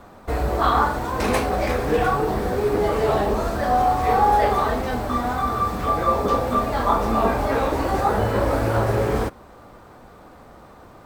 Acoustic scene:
cafe